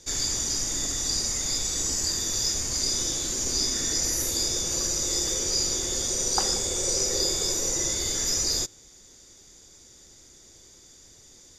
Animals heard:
unidentified bird